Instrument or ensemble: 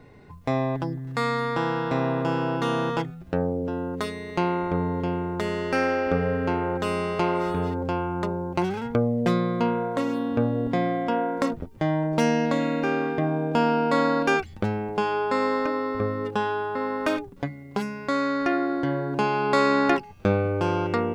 acoustic guitar